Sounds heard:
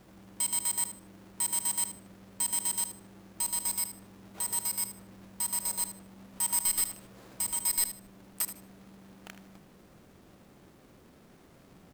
alarm